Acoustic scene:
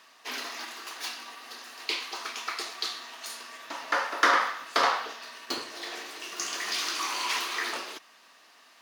restroom